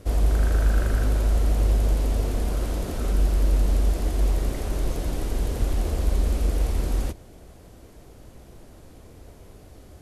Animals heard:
Downy Woodpecker